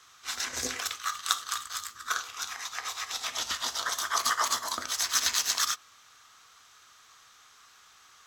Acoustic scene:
restroom